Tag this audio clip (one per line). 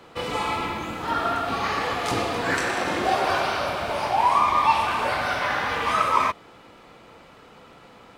colegiosaobento
colegio
quadra
quadraesportiva